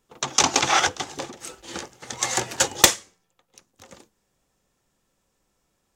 Recording of loading a cartridge into a Nintendo Entertainment System, pushing down, closing the lid and hitting the power button. Recorded with voice memo app on a Samsung Galaxy S4.